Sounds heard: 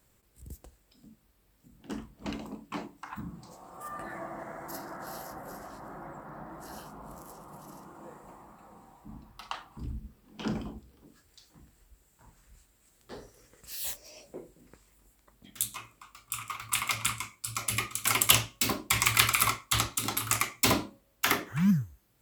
keyboard typing, window open close